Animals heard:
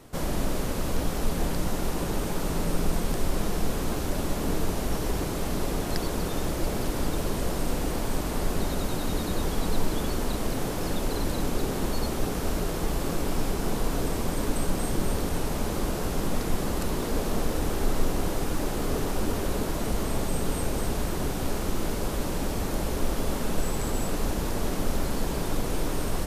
Blackpoll Warbler, Winter Wren